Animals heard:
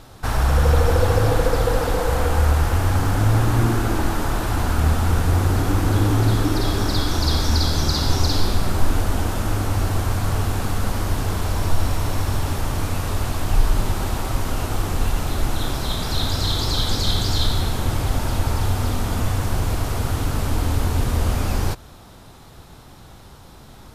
Dark-eyed Junco, Ovenbird, Pileated Woodpecker